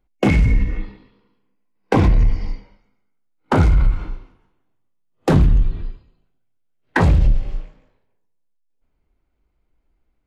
Magic Impact
impact, magi